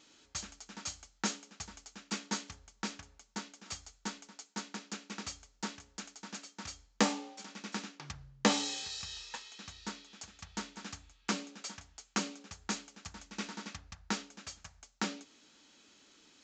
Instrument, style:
drum kit, dance